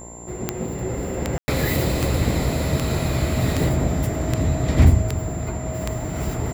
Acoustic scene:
subway